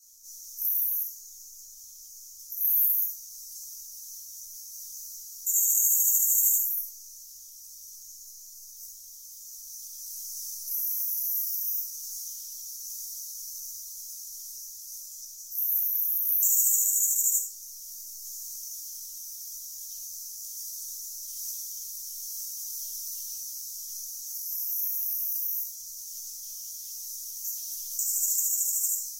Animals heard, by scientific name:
Saga hellenica